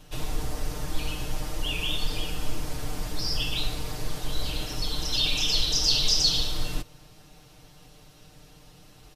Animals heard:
Ovenbird, Red-eyed Vireo